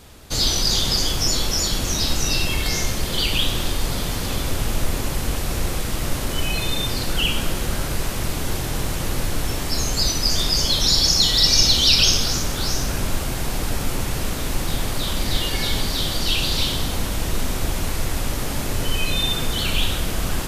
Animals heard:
Common Yellowthroat, Indigo Bunting, Ovenbird, Red-eyed Vireo, Wood Thrush